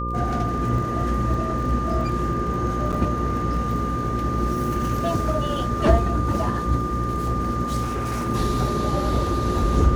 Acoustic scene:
subway